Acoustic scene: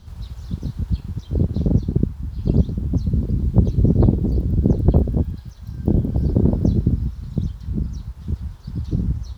park